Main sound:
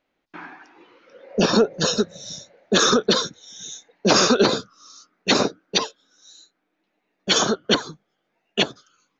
cough